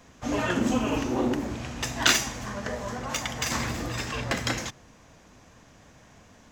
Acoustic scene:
restaurant